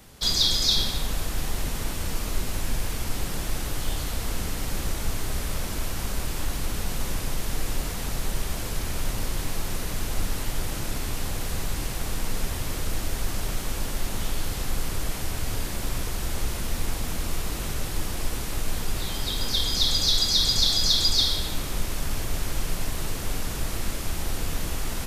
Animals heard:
Blue-headed Vireo, Ovenbird